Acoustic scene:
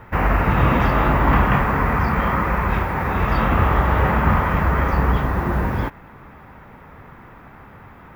residential area